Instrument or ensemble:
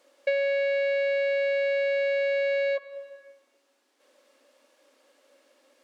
accordion